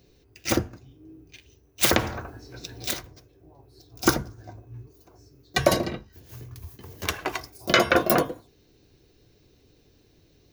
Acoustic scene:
kitchen